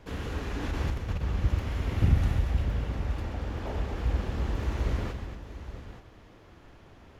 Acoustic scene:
street